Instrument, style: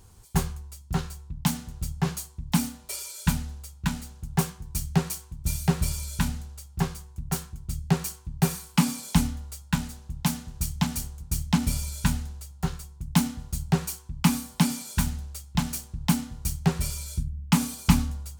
drum kit, neworleans